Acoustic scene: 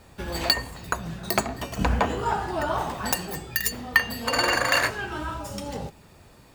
restaurant